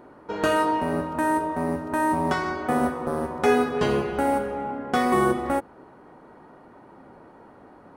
smooth piano and bitcrushed piano loop
smooth, piano, rap, emotional, trap, loop, vibes